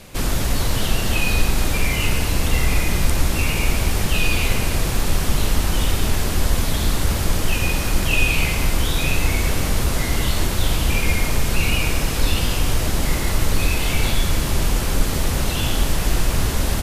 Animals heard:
American Robin, Black-throated Green Warbler, Blue-headed Vireo